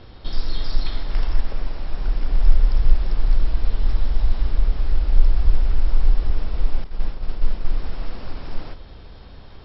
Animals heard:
Ovenbird